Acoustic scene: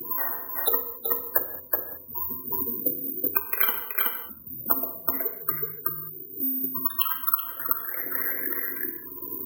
kitchen